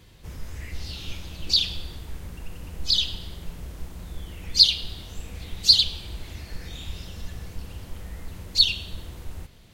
Morning Birdsong, Spain
Plenty of birds singing in an urban environment before anyone else wakes up. There is a very faint background hum from the pool pumps.
A few miles from Murcia City, Murcia, Spain.
Recorded on a Zoom H1 with internal mics.